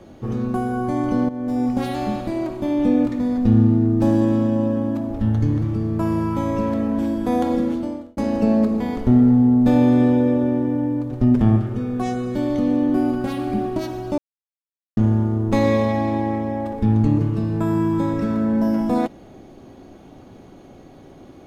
Acoustic guitar in B minor - A major, played by surplus
instrumental, music, guitar, experimental, surplus, cleaner, improvised, acoustic, chords